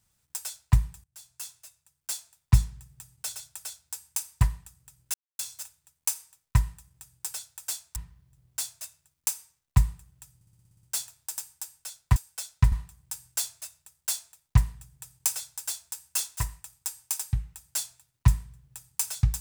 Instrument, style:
drum kit, reggae